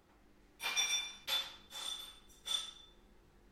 ice cubes in glass
4 ice cubes falling in a tumbler